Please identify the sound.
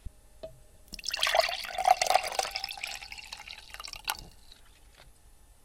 The usual sound of water pouring into the glass